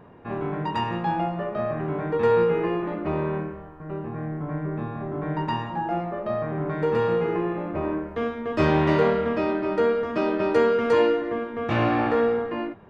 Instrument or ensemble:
solo piano